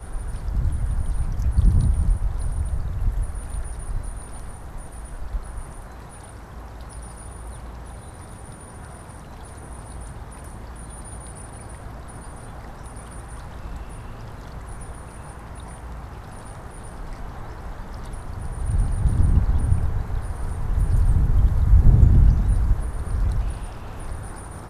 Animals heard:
Red-winged Blackbird, Tufted Titmouse